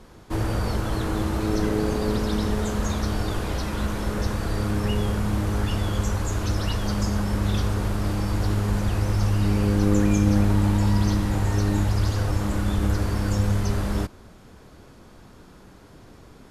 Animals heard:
Melodious Blackbird, Rufous-capped Warbler